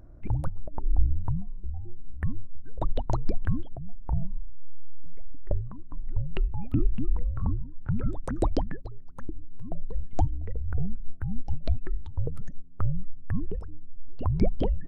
A sample I made using Ableton Grain's delay on pieces of my sample "crystal underwater"